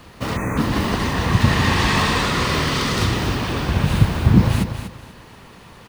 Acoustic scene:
residential area